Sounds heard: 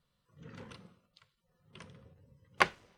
drawer open or close, domestic sounds and home sounds